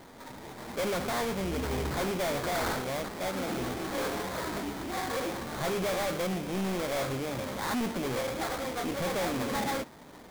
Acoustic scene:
cafe